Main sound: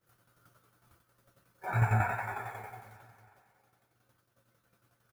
sigh